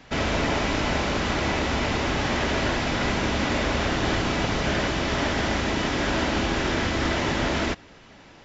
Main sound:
fan